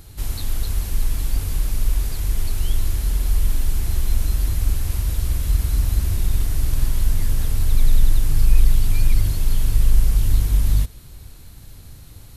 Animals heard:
Eurasian Skylark